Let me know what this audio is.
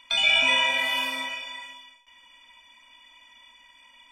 Ableton Game Sound Effects 09 02 2015 23
made in ableton live 9 lite
- vst plugins : Alchemy
you may also alter/reverse/adjust whatever in any editor
please leave the tag intact
game sound effect sfx games effects 8bit 16bit classic sample
16bit, sfx, effects, sample, effect, classic, sound, games, 8bit, game